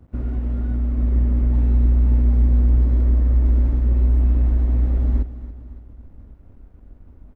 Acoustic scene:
car